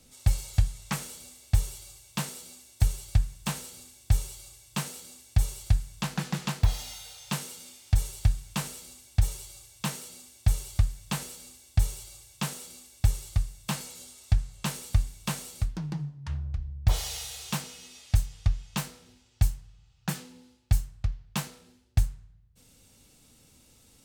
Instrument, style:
drum kit, rock